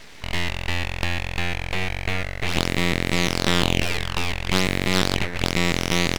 Monotron->OD808->Filter Queen->Ensemble